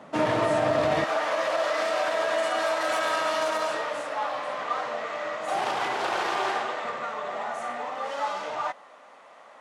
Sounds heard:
race car and auto racing, car, motor vehicle (road), vehicle